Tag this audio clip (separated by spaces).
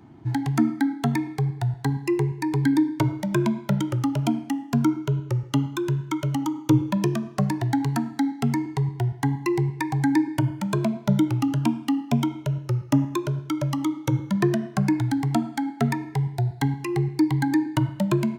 space drizzling nature jungle mysterious weather rain music intresting